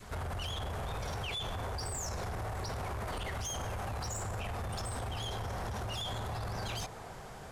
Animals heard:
Gray Catbird